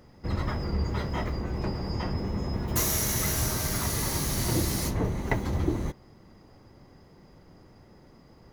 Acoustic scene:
bus